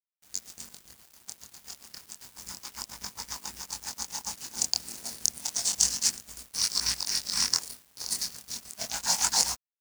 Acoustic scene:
restroom